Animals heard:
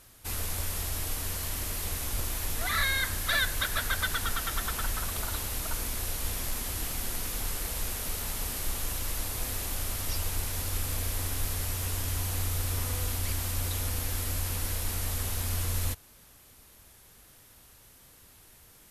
Erckel's Francolin